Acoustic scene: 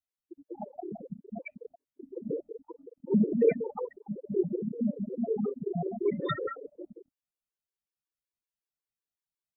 crowded indoor